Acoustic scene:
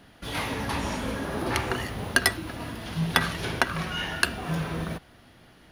restaurant